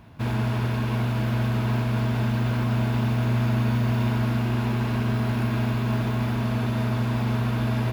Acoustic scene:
kitchen